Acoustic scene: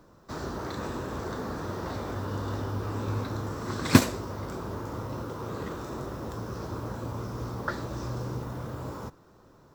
park